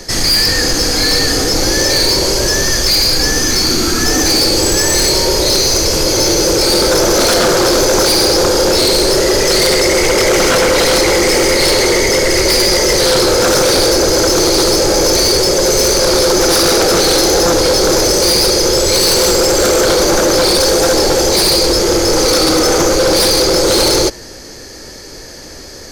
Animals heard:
Cinnamon-throated Woodcreeper, Fasciated Antshrike, unidentified bird